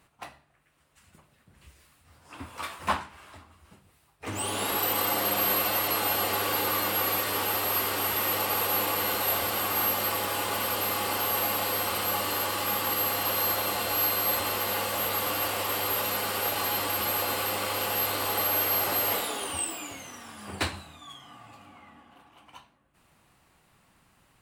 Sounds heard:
vacuum cleaner